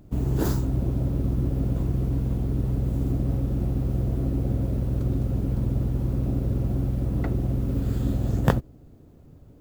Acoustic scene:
car